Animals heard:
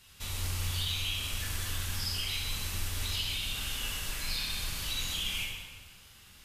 American Robin, Red-eyed Vireo